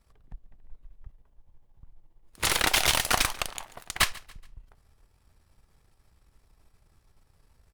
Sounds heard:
crushing